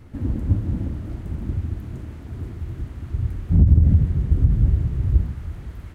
Remix of noted sound (see above). I added + 6dB of compression and make-up gain and lowered the high-frequencies a little. So, a thunder storm rolls in and you grab all your recording gear and rush out to stand under your verandah and realise the rain on the tin roof is too noisy...so you go stand in your garage with the door up (not happy with the rain on the paving which is a bit loud but what can you do)...and wait and wait...and just as the perfect thunder clap happens all the dogs in the neighbourhood start barking, or a car goes past...so you give up and just before the garage door closes you see a huge flash so you quickly stop the door closing and stick the microphone through the 10 cm gap at the bottom…this is what you get. Not great but it's clean and interesting.